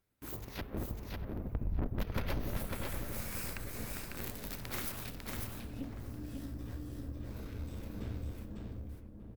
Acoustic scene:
elevator